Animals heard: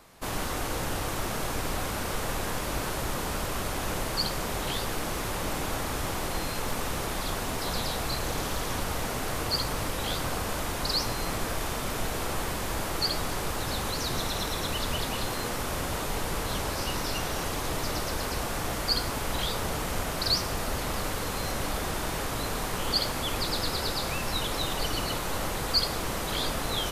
Dusky Flycatcher, Fox Sparrow, Mountain Chickadee